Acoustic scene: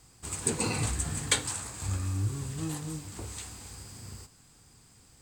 elevator